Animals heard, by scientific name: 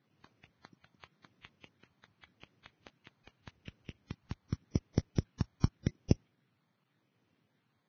Cyrtaspis scutata